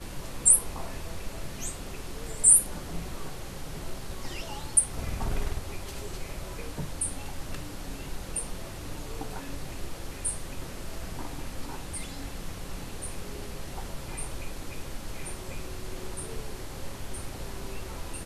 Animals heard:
Chestnut-capped Brushfinch